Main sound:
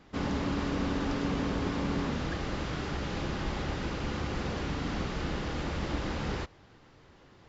pump